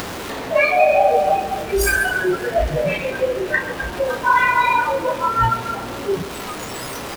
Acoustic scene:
crowded indoor